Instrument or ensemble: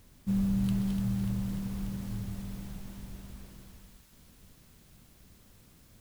mbira mavembe (gandanga)